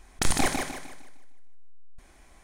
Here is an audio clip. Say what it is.
Retro Game Sounds SFX 101
audio, effect, electronic, freaky, gameaudio, gameover, gamesound, gun, sfx, shooting, sound-design, sounddesign, soundeffect, weapon